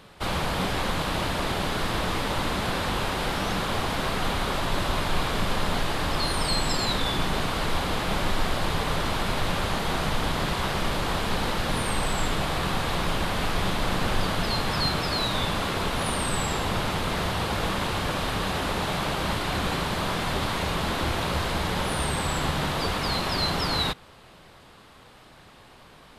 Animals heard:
Cabanis's Ground-Sparrow, White-eared Ground-Sparrow